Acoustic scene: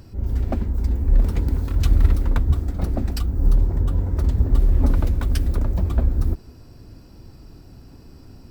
car